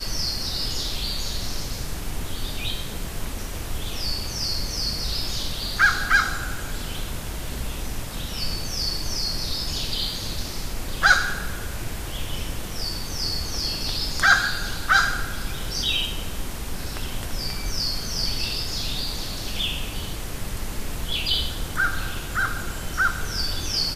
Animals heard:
American Crow, Blackburnian Warbler, Hermit Thrush, Louisiana Waterthrush, Red-eyed Vireo